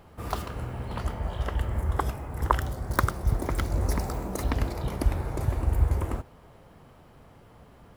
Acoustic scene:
residential area